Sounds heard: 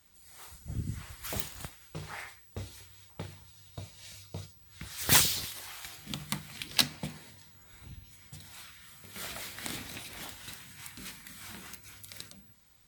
door open close, footsteps